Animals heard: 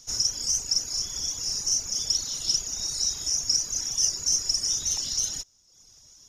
Dusky-capped Greenlet, Piratic Flycatcher